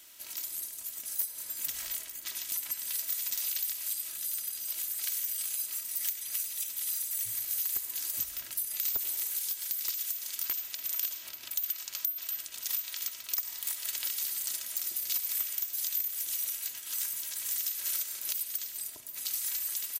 Several different types of chains that are shaken together. Recorded with Audacity.